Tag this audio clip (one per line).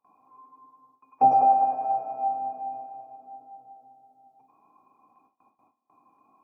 Ableton
Synthesize